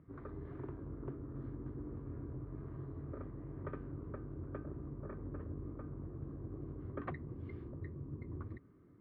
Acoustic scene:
car